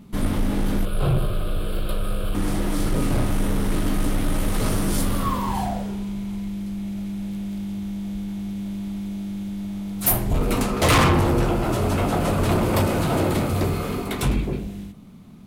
A simple elevator ride between 4 floors: Doors closing, cabin moving, stop, doors opening. Recorded with a Zoom H2N in X/Y stereo mode.